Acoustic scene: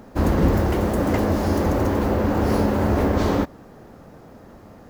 subway